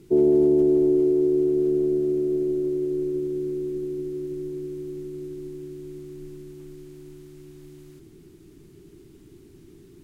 Low D, on a nylon strung guitar. belongs to samplepack "Notes on nylon guitar".